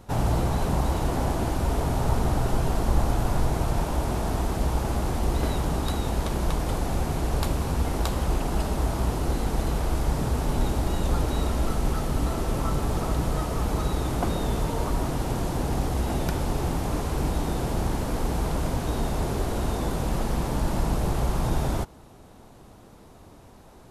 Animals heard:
Blue Jay, Canada Goose